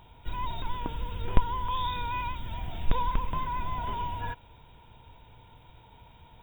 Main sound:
mosquito